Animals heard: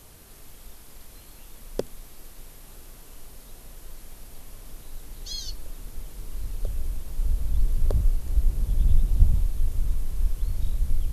Eurasian Skylark, Hawaii Amakihi